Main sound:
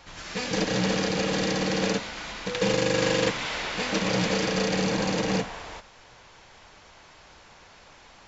slide rail